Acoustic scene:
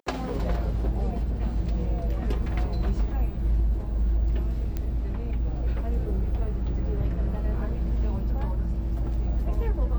bus